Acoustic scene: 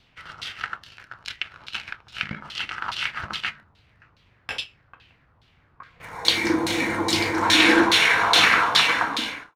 restroom